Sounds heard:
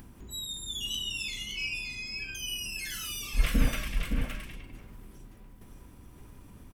squeak